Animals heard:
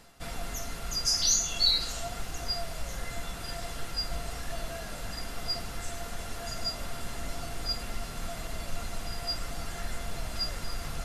Orange-billed Nightingale-Thrush